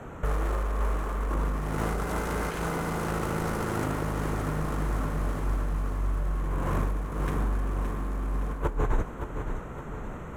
motor car
The sound of a engine starting.
campus-upf, car, engine, UPF-CS13